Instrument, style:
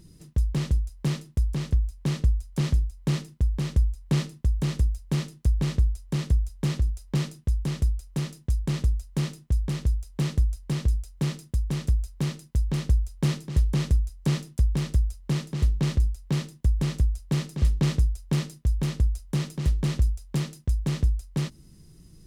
drum kit, latin